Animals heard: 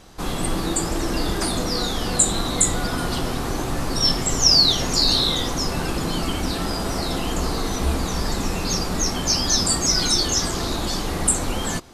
Rufous-collared Sparrow, Slate-throated Redstart